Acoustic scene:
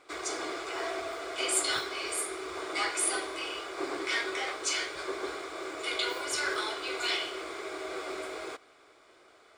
subway